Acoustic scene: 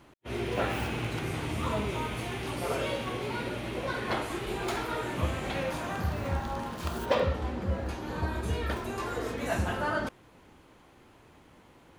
cafe